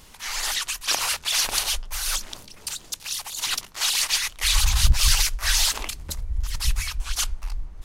schuh gequitsche
Schoes squeak on a wet surface.
shoes, squeak, wet